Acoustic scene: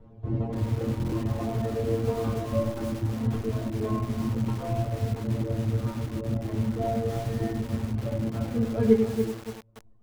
crowded indoor